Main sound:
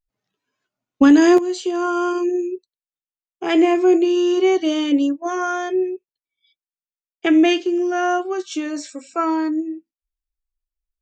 sigh